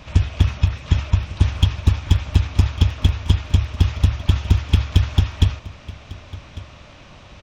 The sound of my 1970 Royal Enfield Bullet.
Motorcycle, Idling, Bike, Start, Bullet, Enfield, Royal, English, India, Vintage, Old